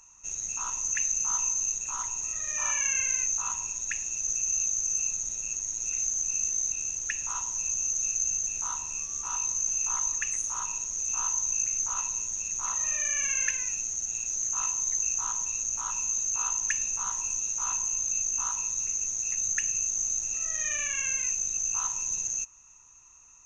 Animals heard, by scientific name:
Leptodactylus podicipinus, Physalaemus albonotatus, Scinax fuscovarius